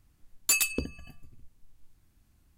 Dropped and threw some 3.5" hard disk platters in various ways.
ting impact and wobble